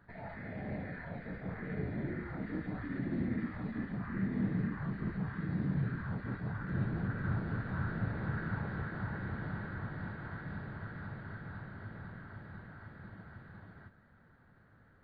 this sound is made by myself, which means just recording some voices i generated with my voice/mouth.
manipulating the recordings with effects of Audacity